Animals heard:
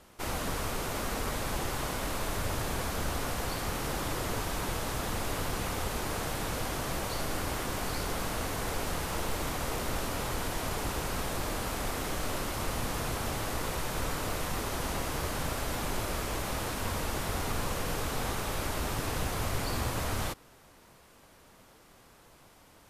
Dusky Flycatcher